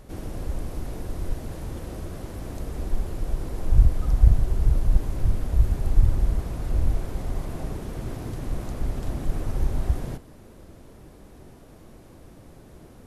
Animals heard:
Canada Goose